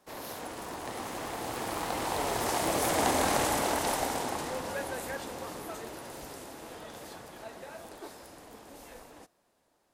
Pague, Staro Mesto, City Center part.2
Prague city center recorded with Zoom H-1 on 21th December 2013.
praha, mesto, december, noise, markt, voice, prag, old, prague, city, atmosphere, staro, conversation, ambiance, town, tourists, ambience, walking, ambient, christmas, people, field-recording, center, street